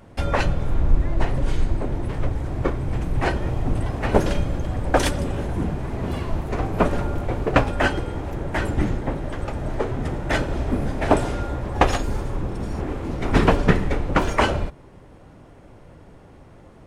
Gasoil train leaves station, slowly. Tupiza, Bolivia.
Small train station in Tupiza, south Bolivia.
Recorded with Zoom H4N using internal mics (XY). Mics at a 50 cm distance from the rails.
bolivia, field-recording, gasoil, machine, rail, train, tupiza